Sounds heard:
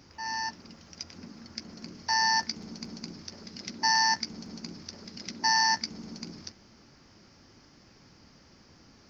alarm